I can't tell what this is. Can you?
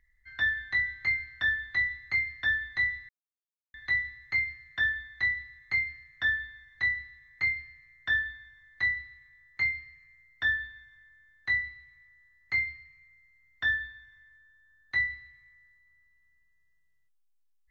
A Music Box song created for the Music Stock of CANES Produções.
It's easy-to-edit, beautiful and simple melody.